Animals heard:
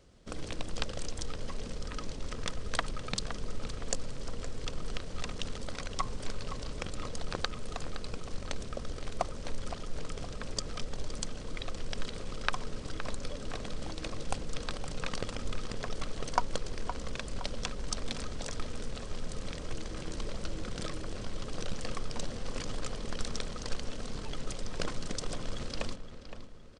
Hawaiian Petrel